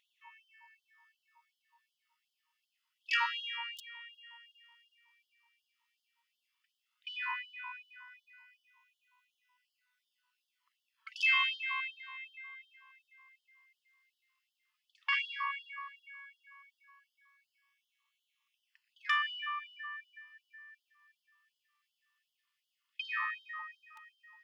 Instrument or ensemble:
electric guitar